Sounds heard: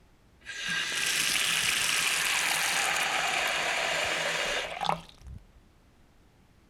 sink (filling or washing), domestic sounds and home sounds